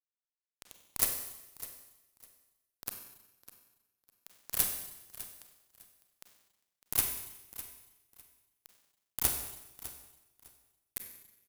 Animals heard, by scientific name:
Parasteropleurus perezii